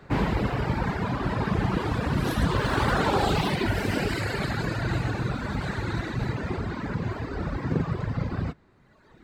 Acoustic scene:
street